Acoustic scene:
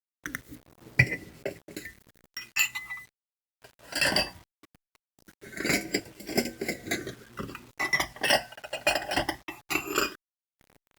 kitchen